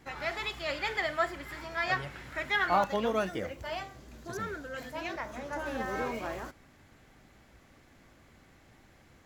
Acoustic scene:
crowded indoor